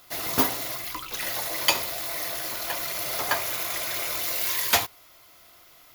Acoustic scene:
kitchen